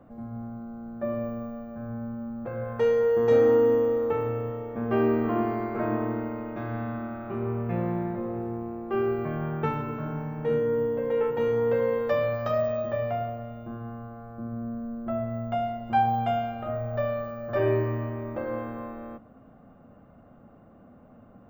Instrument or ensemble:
solo piano